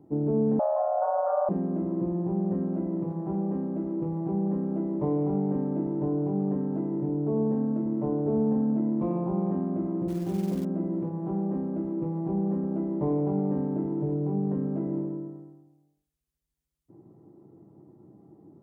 Piano loops 072 octave down short loop 120 bpm
reverb, 120bpm, music, Piano, samples, simplesamples, 120, free, loop, simple, bpm, pianomusic